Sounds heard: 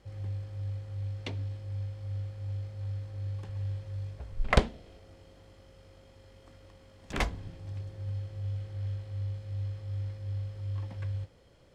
slam, engine, door, domestic sounds and home sounds